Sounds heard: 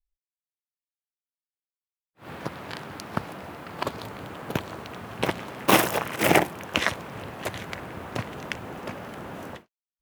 walk and footsteps